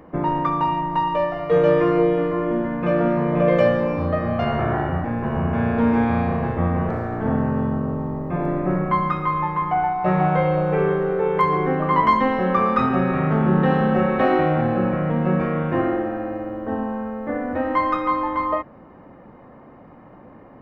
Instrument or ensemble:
solo piano